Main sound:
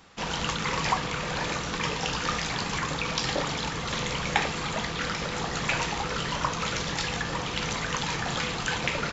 pump